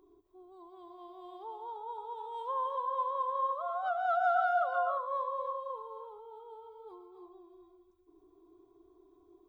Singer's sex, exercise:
female, arpeggios